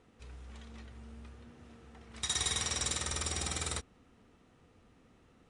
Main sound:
jackhammer